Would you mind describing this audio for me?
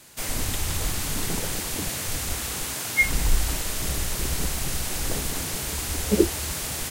Woodpeckers Pecking 4
A stereo field-recording of one (possibly two)Woodpecker drumming a telephone pole. Rode NT-4 > FEL battery pre-amp > Zoom H2 line in.
dendrocops-major, drum, drumming, field-recording, pecking, pole, resonance, stereo, tree, wood, woodpecker, woodpeckers, xy